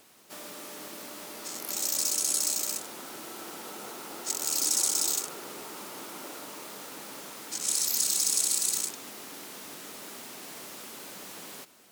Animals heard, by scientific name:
Chorthippus eisentrauti